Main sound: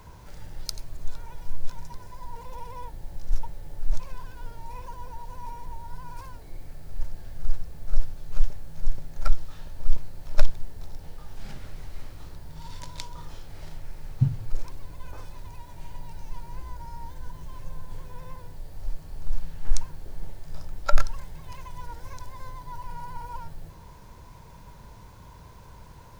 mosquito